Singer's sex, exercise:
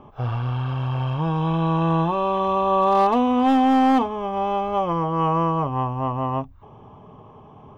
male, arpeggios